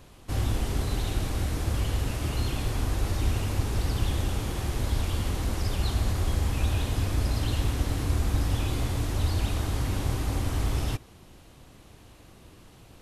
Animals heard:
Red-eyed Vireo